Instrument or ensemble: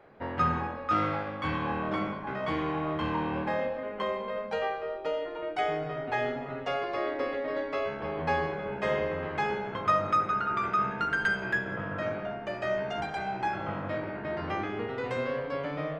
solo piano